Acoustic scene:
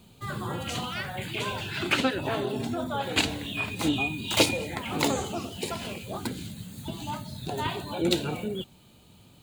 park